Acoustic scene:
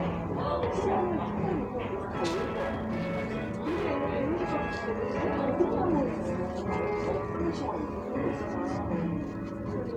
cafe